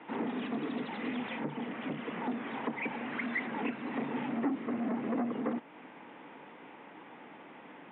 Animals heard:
Mariqua Sunbird